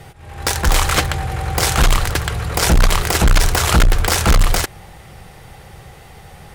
This is a sound described in the "Dr. Discord" scene of "The Phantom Tollbooth" by Norton Juster: "square wheeled steamroller ride over a street full of hard-boiled eggs". I needed it for a play so I created this sound.
Sounds I used to create it:
discord, doctor, dr, phantom, square, steamroller, tollbooth, wheeled